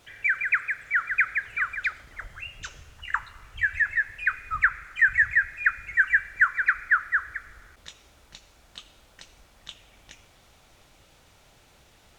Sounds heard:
bird vocalization and bird call and bird song, bird, wild animals, animal